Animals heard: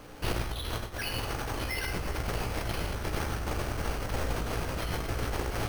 Gray Catbird